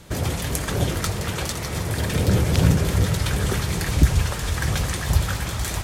This is an audio track of ambience sound of a rainstorm. This audio contains elements of rain, thunder, a water source of some kind (river) and wind.